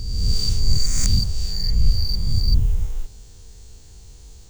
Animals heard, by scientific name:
Gryllus campestris